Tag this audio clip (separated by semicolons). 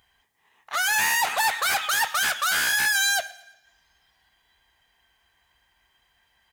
giggle; female; laughing; laugh